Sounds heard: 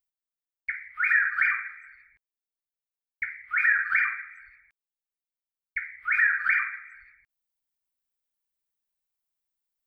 bird vocalization and bird call and bird song, bird, wild animals, animal